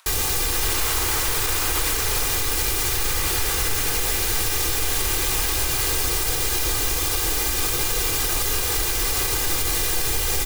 Sea Waves 04
sea, field-recording, waves, beach